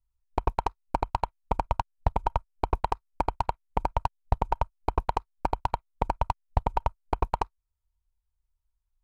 Horse galloping (coconut shells) version 1
Simple recording of coconut shells made to sound similar to that of a horse galloping
Horse, Gallop, Galloping